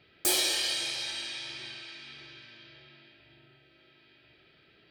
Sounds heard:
crash cymbal, cymbal, percussion, musical instrument, music